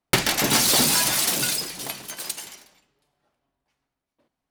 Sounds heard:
shatter, glass